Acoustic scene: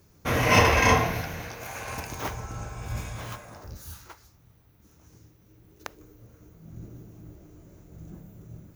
elevator